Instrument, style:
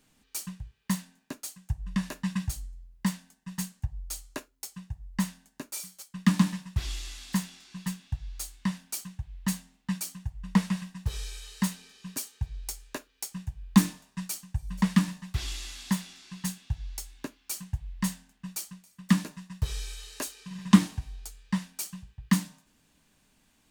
drum kit, funk